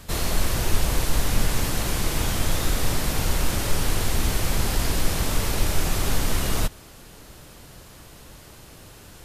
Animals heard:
Eastern Wood pewee